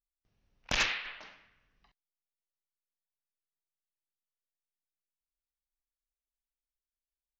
Sounds like two rocks hitting each other hard. Sounds kinda like an explosion too
rock, bang, explode, rocks, hit, smack, explosion